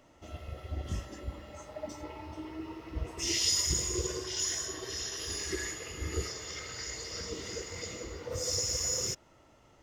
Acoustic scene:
subway